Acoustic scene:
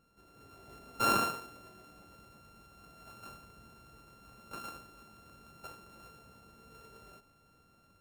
cafe